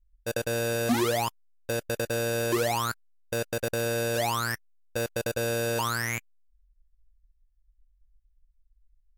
crazy noize toy2
synth, weird, loop, harsh